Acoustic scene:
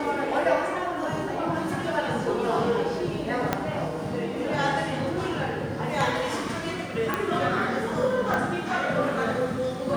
crowded indoor